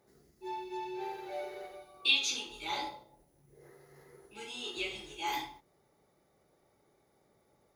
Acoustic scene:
elevator